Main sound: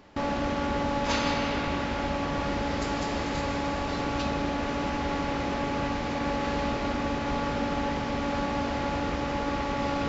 fan